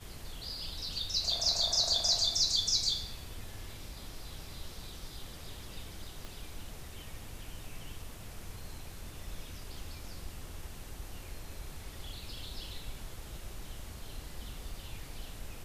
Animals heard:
Chestnut-sided Warbler, Hairy Woodpecker, Mourning Warbler, Ovenbird, Scarlet Tanager